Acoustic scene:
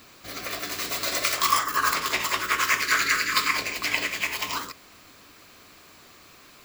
restroom